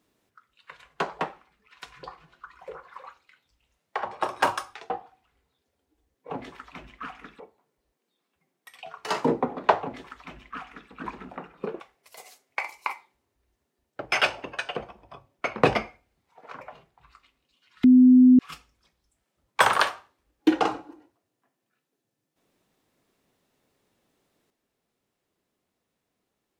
Doing dishes
Doing the dishes.
Recorded with a Sennheiser MKE 600 shotgun mic, an Mbox II and Macbook.